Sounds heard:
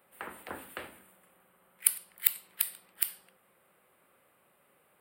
footsteps